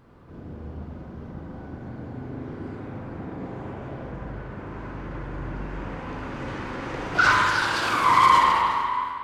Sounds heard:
car, motor vehicle (road), vehicle